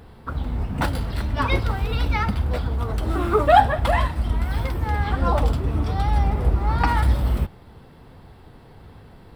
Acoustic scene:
park